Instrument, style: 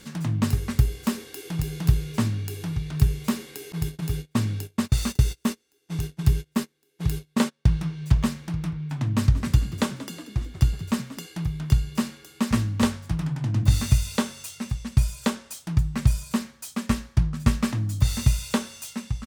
drum kit, jazz